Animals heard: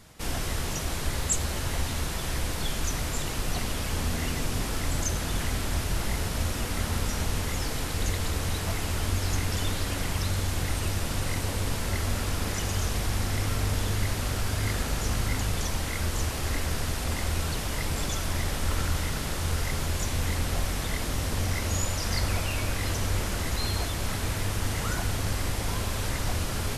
Keel-billed Toucan, Yellow-crowned Euphonia